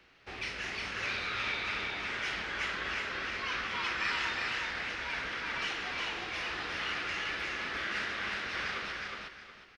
ptaki w parku im. S. Staszica w Łodzi 21.09.2018
21.09.2018: birds in Moniuszko Park in Łódź. recorder zoom h1
field-recording, Poland, city, ambience, birds, street